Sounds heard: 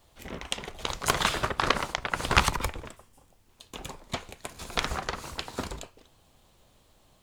crumpling and crinkling